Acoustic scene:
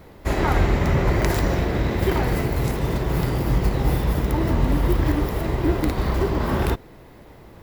residential area